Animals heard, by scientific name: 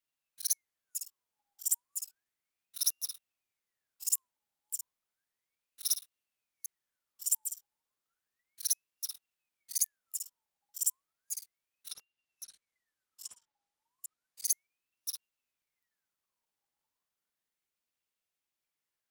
Pholidoptera transsylvanica